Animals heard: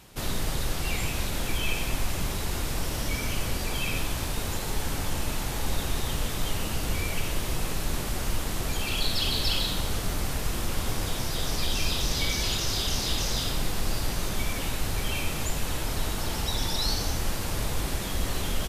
American Robin, Black-throated Blue Warbler, Eastern Wood pewee, Mourning Warbler, Ovenbird, Veery